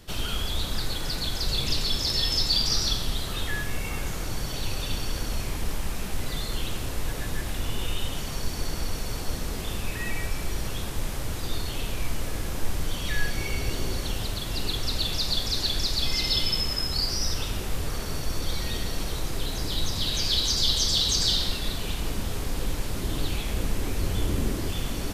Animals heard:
American Crow, Black-throated Green Warbler, Dark-eyed Junco, Eastern Wood pewee, Ovenbird, Red-eyed Vireo, Wood Thrush